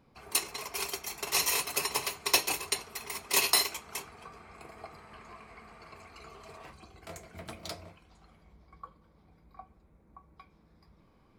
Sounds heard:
cutlery dishes, running water